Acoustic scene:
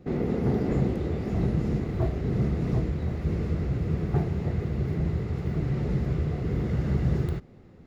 subway